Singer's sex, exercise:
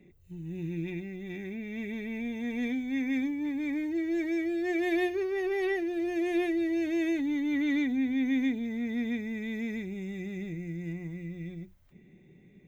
male, scales